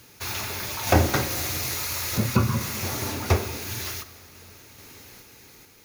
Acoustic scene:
kitchen